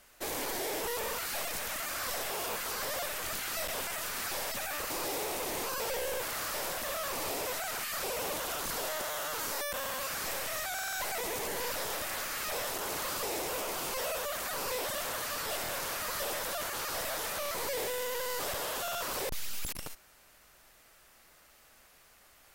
Raw import of a non-audio binary file made with Audacity in Ubuntu Studio